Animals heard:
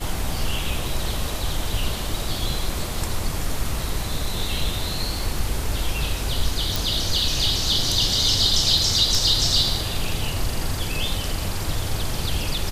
Black-throated Blue Warbler, Chipping Sparrow, Ovenbird, Red-eyed Vireo